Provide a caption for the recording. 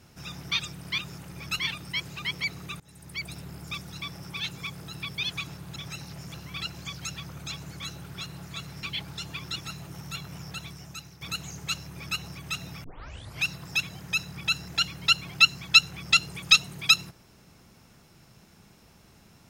Black-winged Stilts angrily calling as they overfly me